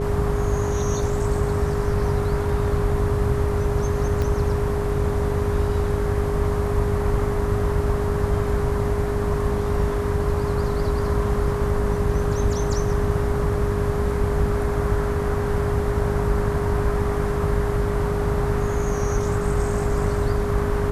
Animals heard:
Blue-winged Warbler, Yellow Warbler